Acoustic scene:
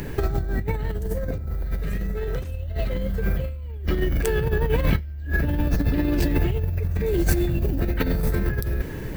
car